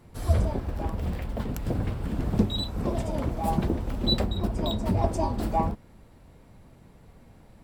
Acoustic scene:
bus